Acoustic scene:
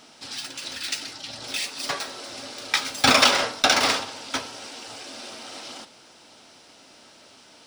kitchen